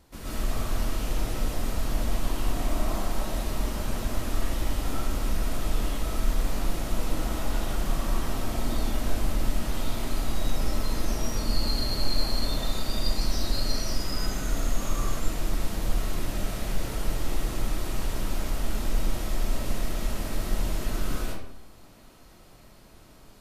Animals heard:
American Crow, Red-eyed Vireo, Winter Wren